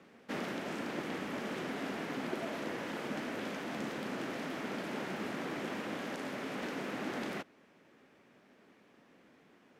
BRUNIER Lucas 2016 2017 pluieloop
I recorded on my balcony the rain in my street. After, on Fl Stduio, i made a loop with automation envelope for keep an constancy.
C’est un groupe nodal continu pouvant être utilisé en loop. Le timbre harmonique est brillant.
Il y’a plusieurs couches de sons. Un bruit en fond continue et devant des bruits scintillants plus impulsifs.
Il n’y a pas vraiment de dynamise dans ce son, son intensité est la même tout le long.
Le son, a été compressé et un équaliseur a été utilisé pour amplifié les hautes fréquences afin de pouvoir mieux ressentir le timbre cassant et croustillant.